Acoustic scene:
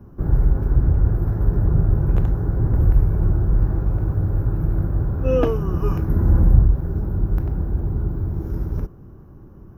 car